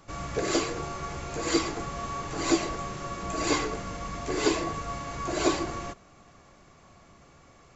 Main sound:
slide rail